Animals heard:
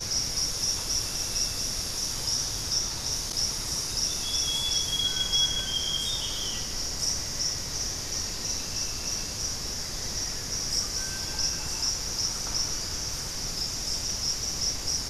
Amazonian Grosbeak, Black-faced Antthrush, unidentified bird